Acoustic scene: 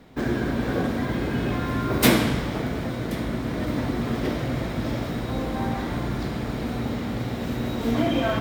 subway station